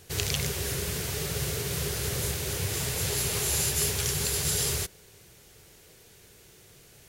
The sounds of a dog's stomach grumbling.